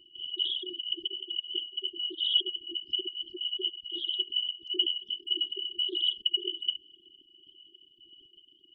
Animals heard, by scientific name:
Boana faber, Scinax perereca, Sphaenorhynchus surdus